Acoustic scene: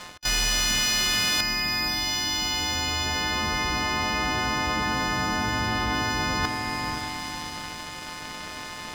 street